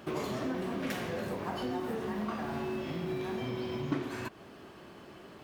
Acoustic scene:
crowded indoor